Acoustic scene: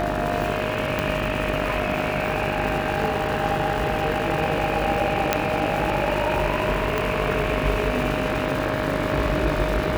subway station